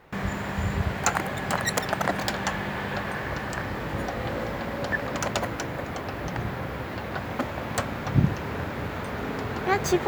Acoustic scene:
residential area